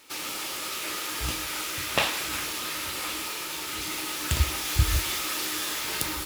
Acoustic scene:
restroom